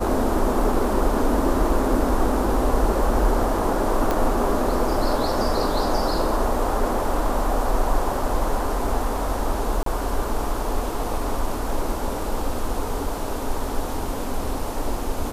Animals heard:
Common Yellowthroat